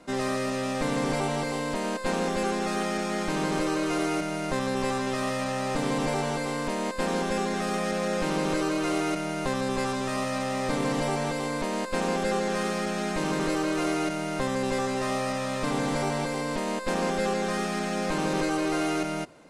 Gras und Brennnesseln
Gras, Florida, Brennesseln